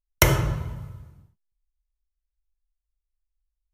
VSH-37-pop-metal pipe-short
Metal foley performed with hands. Part of my ‘various hits’ pack - foley on concrete, metal pipes, and plastic surfaced objects in a 10 story stairwell. Recorded on iPhone. Added fades, EQ’s and compression for easy integration.
crack, fist, hand, hit, hits, human, kick, knuckle, metal, metal-pipe, metallic, metalpipe, percussion, pop, ring, ringing, slam, slap, smack, thump